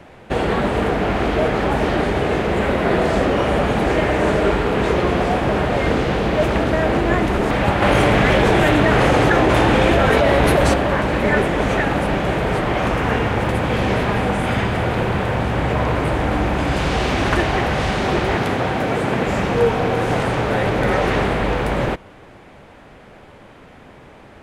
808 St Pancras ambience 4
Please note this file has uploaded with an error - there is a long silence just after halfway through. The general sounds and ambience of a large station - in this case London St Pancras, now beautifully refurbished and with a direct Eurostar connection to Paris and beyond. Announcement of delays on the Picadilly Line.
announcement, field-recording, london, platform, railway, st-pancras, train